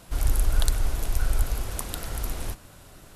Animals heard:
American Crow